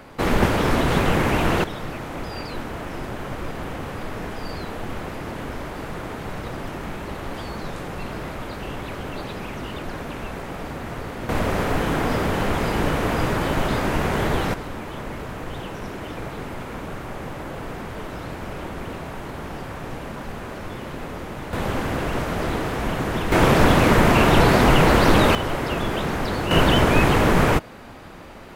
birds by the river int he woods
Birds singing in a summer forrest by the river
ambiance, ambience, ambient, bird, birds, birdsong, field-recording, forest, forrest, nature, river, spring, summer, wildlife, woods